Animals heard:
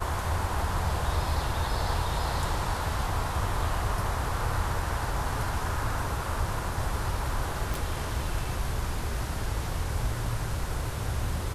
Common Yellowthroat